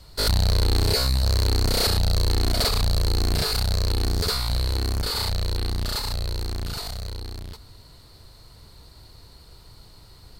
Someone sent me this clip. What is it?
This sample was generated in SFXR, then edited in Audition. I slowed the original track x8 and faded the last 3 seconds.